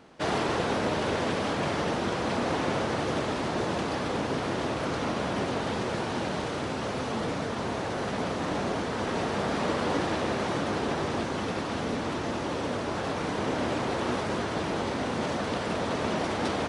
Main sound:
bird chirp